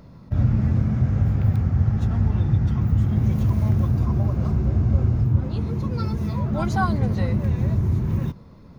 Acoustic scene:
car